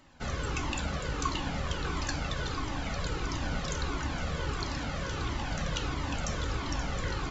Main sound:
pump